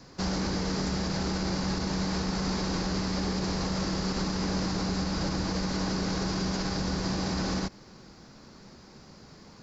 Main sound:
pump